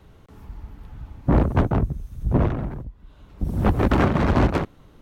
Loud Wind
Loud, wind, outside